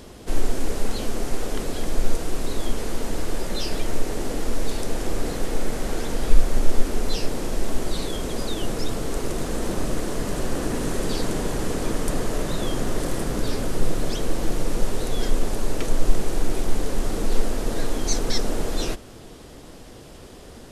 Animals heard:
Hawaii Amakihi